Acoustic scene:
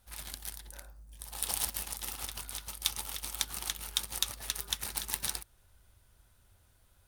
kitchen